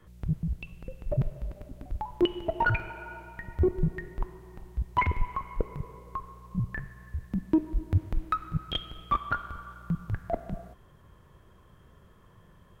Sine Noise Droplets
designed from my emx-1. inspired by richard maxfield.
drops, synth, emx-1, noise, detune, bpm, sci-fi, droplets, 73, hardware, sine